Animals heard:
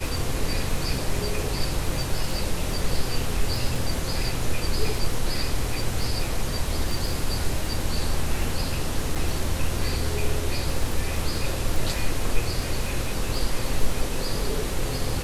Andean Motmot